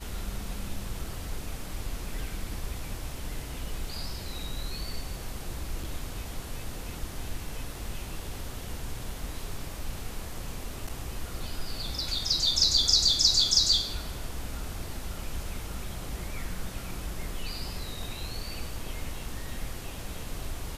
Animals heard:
Eastern Wood pewee, Ovenbird, Red-breasted Nuthatch